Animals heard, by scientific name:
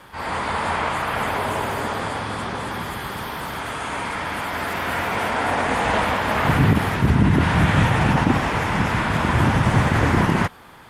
Myopsalta mackinlayi